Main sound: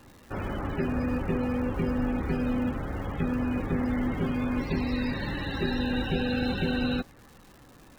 slide rail